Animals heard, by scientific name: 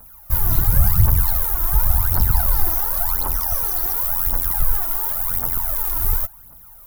Ruspolia nitidula